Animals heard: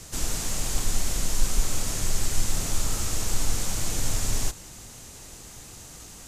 American Crow